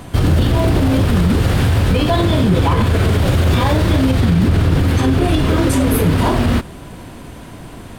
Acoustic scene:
bus